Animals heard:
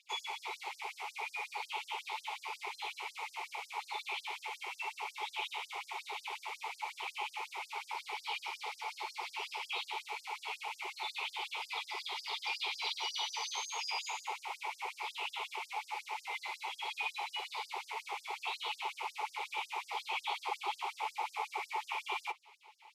Black-throated Green Warbler, Hermit Thrush, Ovenbird, Red-eyed Vireo